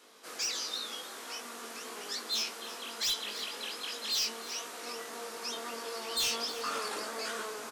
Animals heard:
Hawaii Amakihi